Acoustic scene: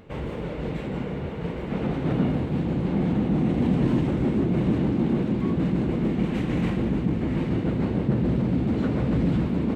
subway